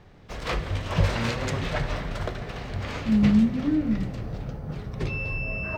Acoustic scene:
elevator